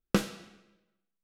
BMSE SNARE 001
Various snare drums, both real and sampled, layered and processed in Cool Edit Pro.